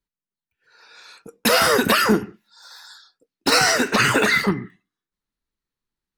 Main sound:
cough